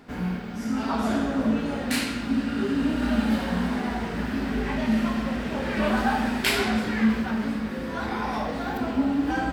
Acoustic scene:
crowded indoor